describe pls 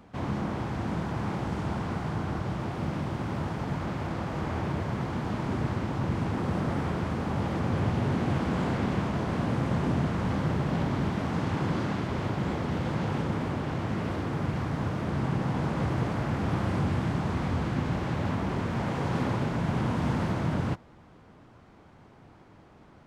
4ch field recording of a small rest area next to a German motorway, the A5 by Darmstadt. It is high summer afternoon, the motorway is fairly but not excessively busy.
The recorder is located on the parking strip, facing the motorway.
Recorded with a Zoom H2 with a Rycote windscreen.
These are the REAR channels, mics set to 120° dispersion.